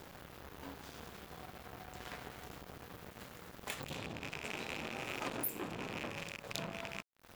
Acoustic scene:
elevator